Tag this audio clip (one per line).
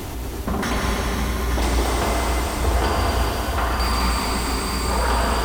cafe
clank
clinking
dining
dishes
restaurant
silverware